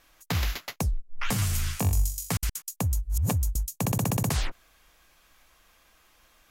Glitch Loop
bpm, dubstep, glitch, house, snare